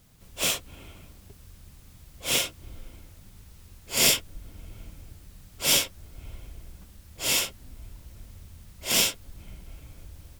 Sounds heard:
respiratory sounds